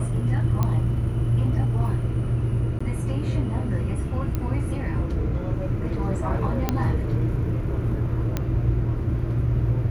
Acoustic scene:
subway